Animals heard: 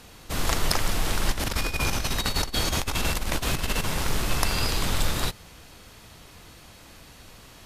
Black-throated Green Warbler, Eastern Wood pewee, Hermit Thrush, Red-breasted Nuthatch